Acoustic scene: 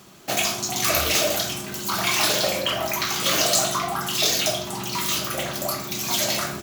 restroom